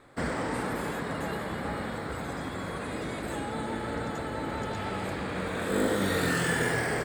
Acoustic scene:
street